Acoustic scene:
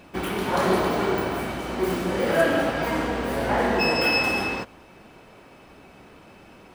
subway station